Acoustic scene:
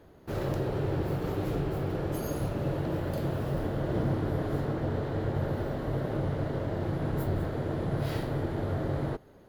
elevator